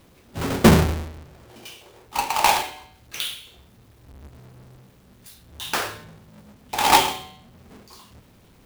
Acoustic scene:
restroom